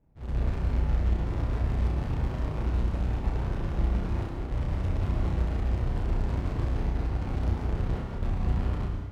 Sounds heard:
bird vocalization and bird call and bird song, animal, bird, wild animals